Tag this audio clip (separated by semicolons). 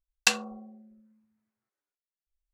drum; tom; 1-shot; multisample; velocity